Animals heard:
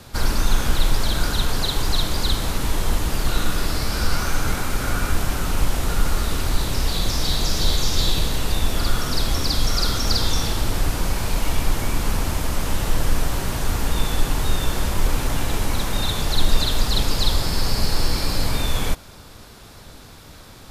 American Crow, Black-throated Blue Warbler, Blue Jay, Ovenbird, Pine Warbler, Tufted Titmouse